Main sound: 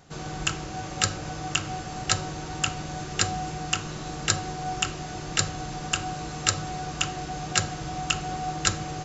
valve